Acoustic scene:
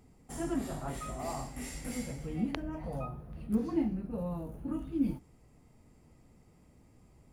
elevator